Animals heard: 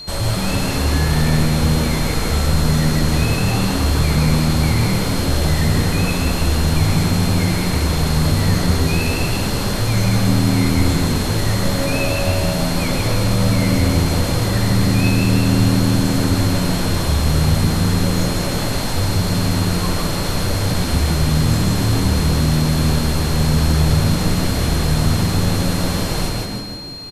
Yellow-backed Oriole